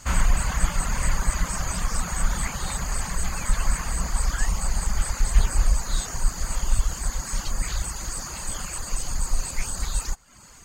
Ben Shewmaker - Old Military Road Morning
Morning on Old Military Road